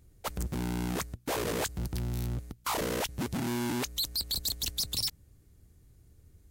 A basic glitch rhythm/melody from a circuit bent tape recorder.
melody, glitch